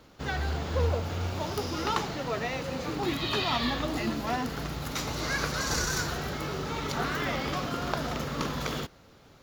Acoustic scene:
residential area